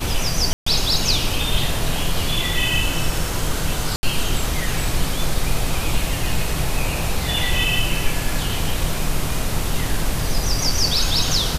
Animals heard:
American Robin, Blackburnian Warbler, Chestnut-sided Warbler, Red-eyed Vireo, Rose-breasted Grosbeak, Veery, Wood Thrush